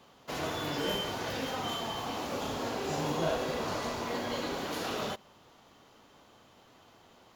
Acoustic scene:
subway station